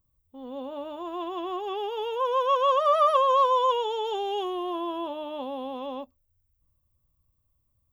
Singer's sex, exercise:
female, scales